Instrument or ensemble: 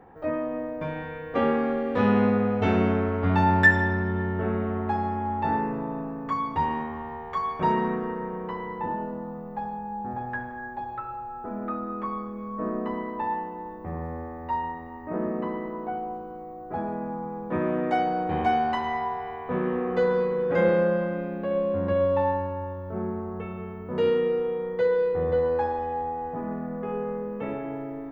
solo piano